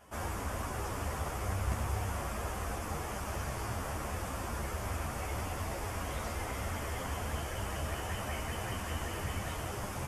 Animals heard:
Northern Cardinal